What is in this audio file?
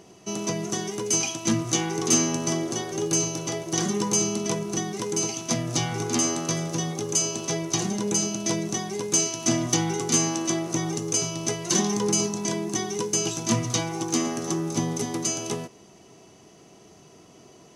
OPEN UP Pt1 Guitar
A collection of samples/loops intended for personal and commercial music production. For use
All compositions where written and performed by
Chris S. Bacon on Home Sick Recordings. Take things, shake things, make things.
percussion, harmony, loop, whistle, voice, Indie-folk, original-music, drums, samples, piano, loops, guitar, indie, bass, looping, vocal-loops, beat, rock, synth, acapella, melody, Folk, drum-beat, sounds, free, acoustic-guitar